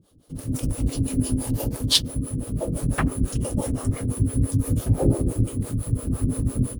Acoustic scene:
elevator